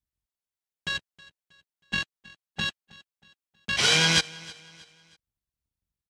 I recorded this safe in my hotel room in Italy using an ipod touch 3G with blue mikey 2 and FiRe 2 recording app.